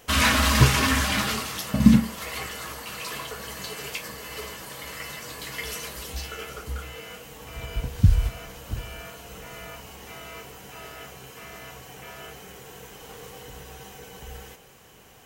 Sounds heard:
toilet flushing